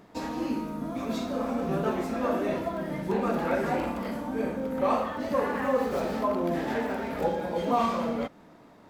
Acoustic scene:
cafe